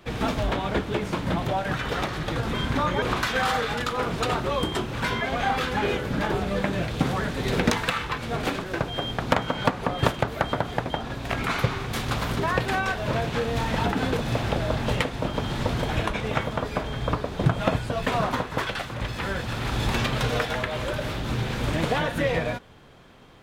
RESTAURANT KITCHEN IS BUSY
Recorded in a busy restaurant kitchen in the USA.
KITCHEN, USA, CHEF, RESTAURANT